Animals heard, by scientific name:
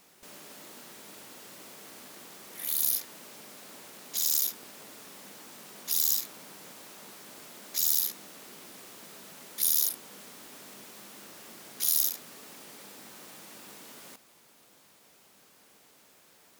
Chorthippus brunneus